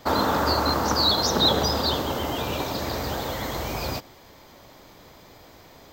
Camp Norway RF
Straight R09 recorder/ camping next to a road somewere in amazing Norway